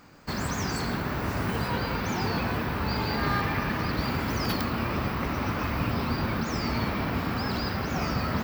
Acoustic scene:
park